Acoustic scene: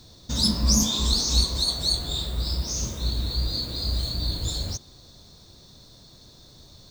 park